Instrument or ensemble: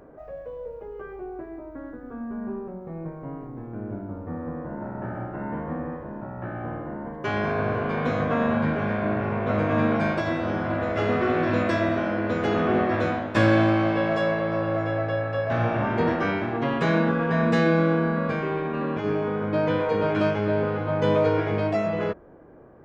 solo piano